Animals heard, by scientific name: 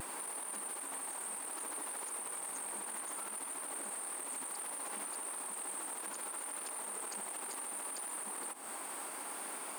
Eupholidoptera smyrnensis